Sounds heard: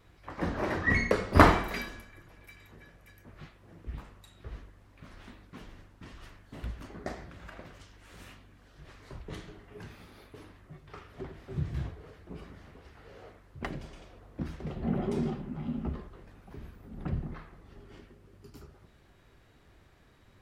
footsteps, window open close